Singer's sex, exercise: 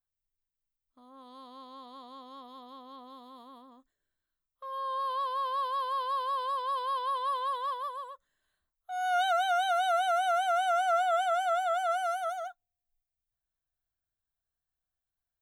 female, long tones